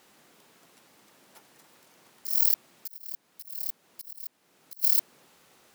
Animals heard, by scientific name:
Rhacocleis buchichii